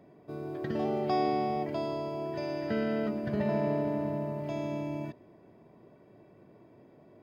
Orphan School Creek (outro)
Drenched in some nice cathedral reverb.
cinematic, electric-guitar, film, finale, melancholic, movie, outro, piano, reverb, sad, slow